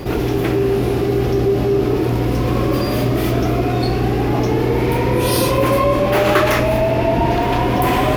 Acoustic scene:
subway